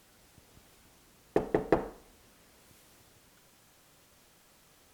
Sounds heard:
knock, door, wood, domestic sounds and home sounds